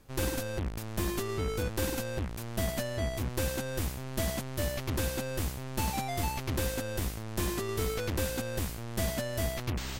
150bpm loop created for the Android game Storm RG.